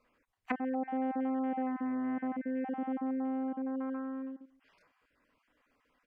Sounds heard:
wind instrument and woodwind instrument, musical instrument, music